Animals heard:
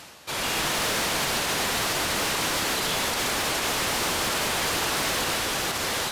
Hermit Thrush, Yellow-bellied Flycatcher